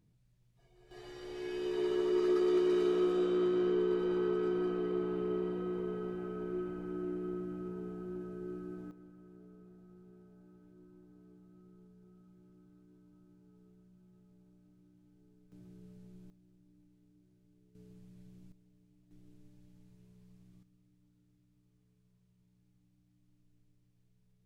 Cymbal Swell 103
bowed cymbal swells
Sabian 22" ride
clips are cut from track with no fade-in/out.
ambiance, atmosphere, soundscape, bowed-cymbal, Sabian, overtones, ambient